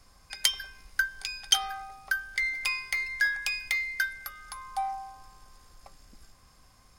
MrM MusicBox BlackSwan Ceramic
Music box revolved on a 12" x 12" ceramic tile.
Edited with Audacity. Recorded on shock-mounted Zoom H1 mic, record level 62, autogain OFF, Gain low. Record location, inside a car in a single garage (great sound room).